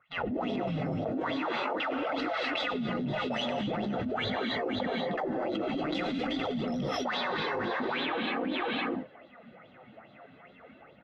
LSDJ drumloop slow game boy CPU
Akin to underclocking the game boy
drumloop, lsdj, nintendo, slow